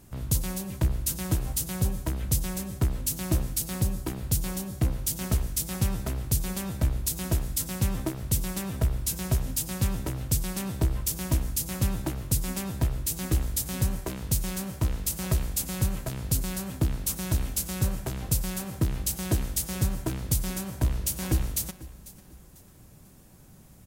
Kick and Acid Bass Loop.
Sylenth1 synth.
Drum, Bass, Stab, Kick, House, Electro, Loop, Open, Electric-Dance-Music, Synth, original, Hi-Hats